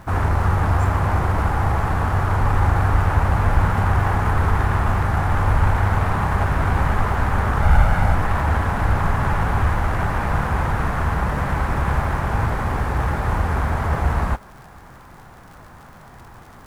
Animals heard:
unidentified bird